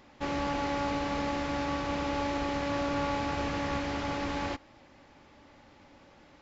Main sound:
fan